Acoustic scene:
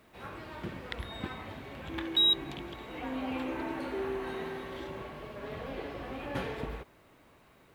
subway station